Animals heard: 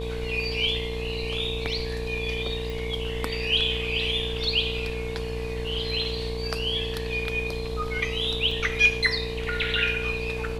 Iiwi, Omao, Red-billed Leiothrix